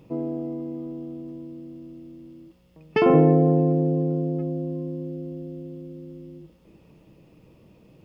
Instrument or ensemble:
electric guitar